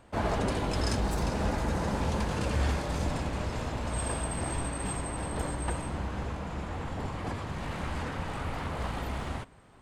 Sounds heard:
bus, motor vehicle (road), vehicle